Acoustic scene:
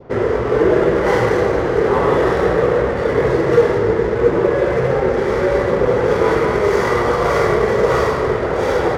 restaurant